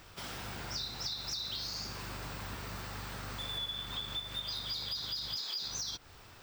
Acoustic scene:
park